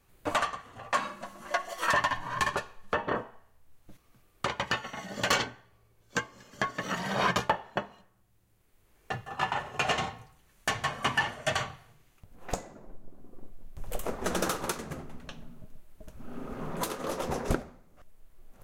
KITCHEN SFX
This collection of kitchen sound effects was captured on a Tascam DR-07. I carried the recorder around the kitchen opening and closing drawers, the refrigerator, and clattering/clanking plates and silverware. I even did a water pour into a drinking glass. After recording I edited the sounds in ProTools using a variety of compression and limiting plugins. I hope you find this useful.
dishes, drawer-close, drawer-open, kitchen, refrigerator, silverware, water-pour